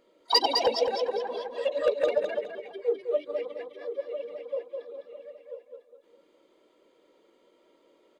After recording the same person laughing in different tones, I've normalized the tracks and I've started adding effects.1) I've changed the tempo.2)I've change the pitch in order to have high-pitched voices.3)I've changed the speed.4) I've mixed the tracks.
evil-laughs, high-pitched, laughs